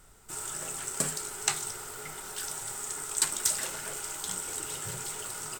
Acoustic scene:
restroom